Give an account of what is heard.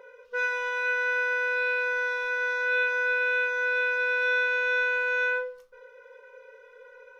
Clarinet - B4 - bad-richness-gaita
Part of the Good-sounds dataset of monophonic instrumental sounds.
instrument::clarinet
note::B
octave::4
midi note::59
good-sounds-id::2228
Intentionally played as an example of bad-richness-gaita